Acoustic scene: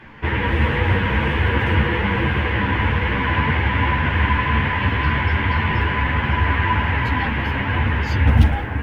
car